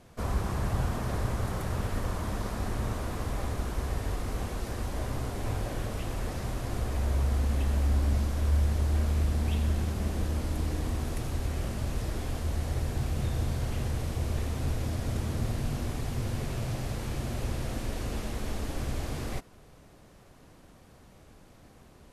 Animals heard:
Great Crested Flycatcher